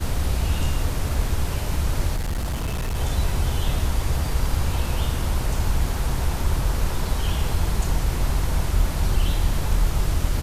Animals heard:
Hermit Thrush, Red-eyed Vireo